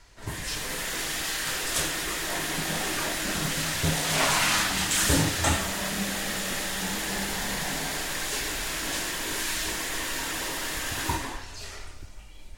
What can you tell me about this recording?
Cooking in the Kitchen.